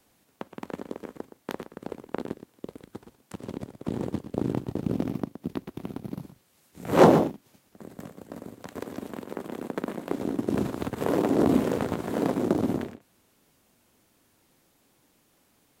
A cat scratching a scratching post